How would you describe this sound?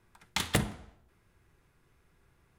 A wood door closes with latch